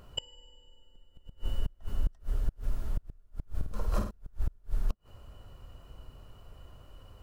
Toy records#17-B3-01
Complete Toy Piano samples. File name gives info: Toy records#02(<-number for filing)-C3(<-place on notes)-01(<-velocity 1-3...sometimes 4).
toy, piano, toypiano, sample, instrument, toys, samples